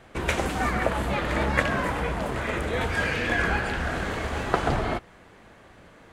20100322.city.evening
longish take of relaxed ambiance in a pedestrian area in downtown Seville. It's spring time, kids play, skaters jump all around, adults talk, swifts screech... Very few noises from vehicles. Recorded in Plaza Nueva using a pair of Shure WL183 into Fel preamp, Edirol R09 recorder
ambiance, field-recording, spring, city